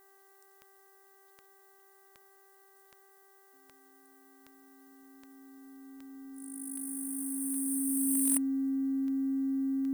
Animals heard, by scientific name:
Tettigonia caudata